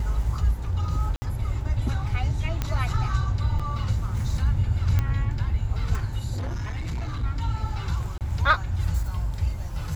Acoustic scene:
car